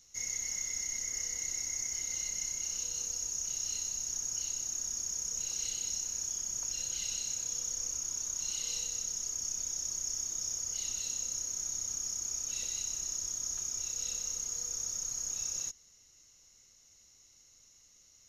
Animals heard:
Black-faced Antthrush, Cobalt-winged Parakeet, Gray-fronted Dove, Great Antshrike